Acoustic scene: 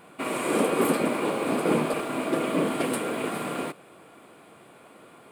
subway